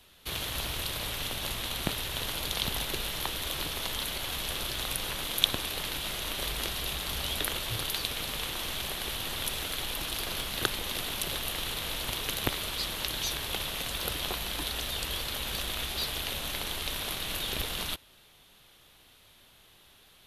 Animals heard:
Hawaii Amakihi